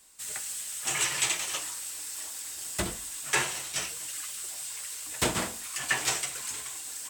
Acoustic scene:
kitchen